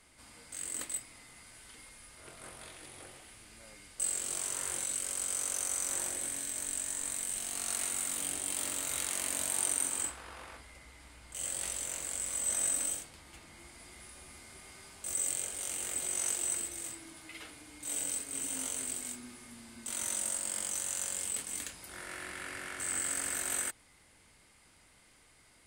worker cutting grooves wall puncher
Worker cutting grooves wall using puncher.
Recorded 2012-10-01 01:30 pm.
hammer, grooves, puncher, wall, worker, pneumatic, rumble, noise, cutting